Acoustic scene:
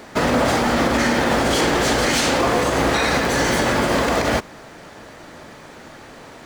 restaurant